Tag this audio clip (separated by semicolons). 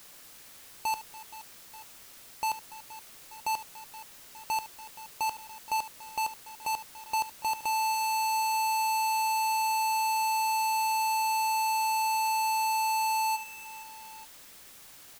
hospital; bpm; heart; die; bipping